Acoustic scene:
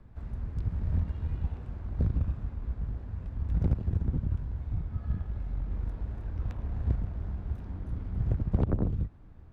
residential area